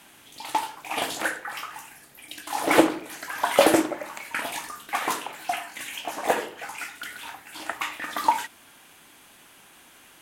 rinse floorcloth
bathroom, floorcloth, cleaning, water, rinse